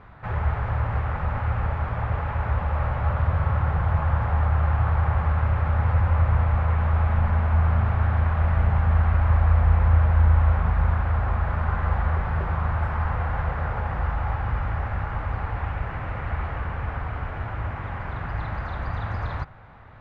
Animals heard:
Ovenbird